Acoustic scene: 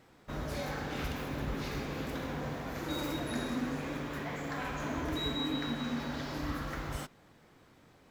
subway station